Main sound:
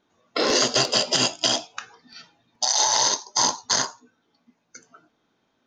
throat clearing